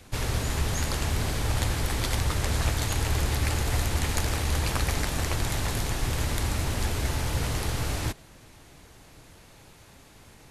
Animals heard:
Black-capped Chickadee